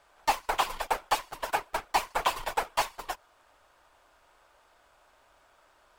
140 BPM
Hardbass
Hardstyle